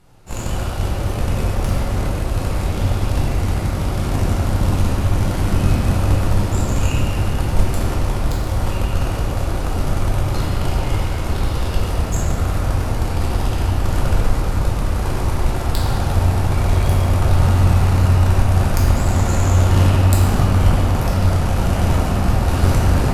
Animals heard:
Black-capped Chickadee, Wood Thrush, unidentified bird